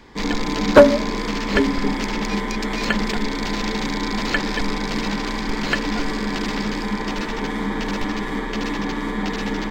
Failing Hard Drives (Glyphx) in Time
Failing Hard Drives